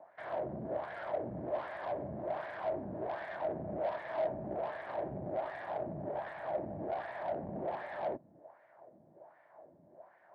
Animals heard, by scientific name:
Tettigonia viridissima